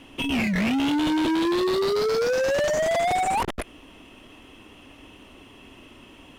Up the slide
glitch, core, circuit-bent, rythmic-distortion, coleco, just-plain-mental, murderbreak, experimental, bending